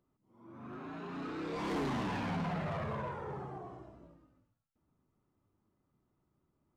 ship flyby 2
Starship flying by. made in fl studio.
sci-fi, spaceship, whoosh